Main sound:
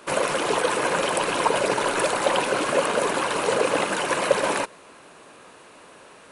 stream or river